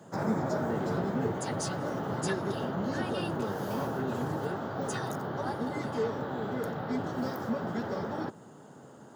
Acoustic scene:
car